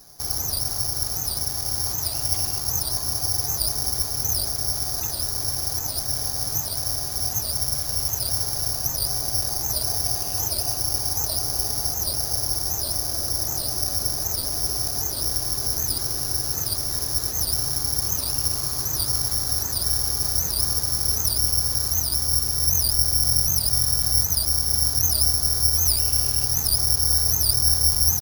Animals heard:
Red-winged Blackbird